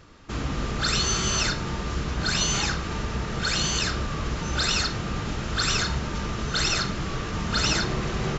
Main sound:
slide rail